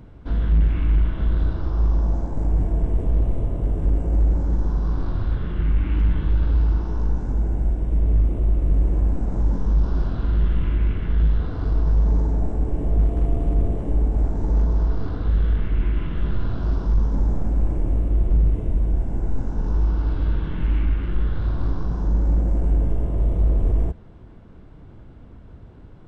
Spaceship hover engine rumble/drone thingy. I can't honestly think of a better description of it. Could also perhaps be used for, say, some sort of alien machinery running or something. It's up to you how to use it.
Made entirely in Audacity.